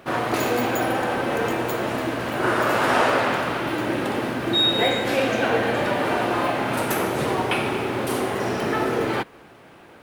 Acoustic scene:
subway station